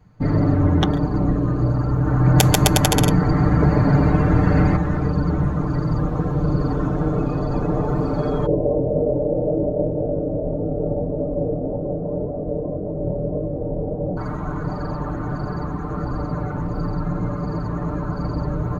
The atmospheric sounds of Tshwane University of Technology around 18:00 in the evening.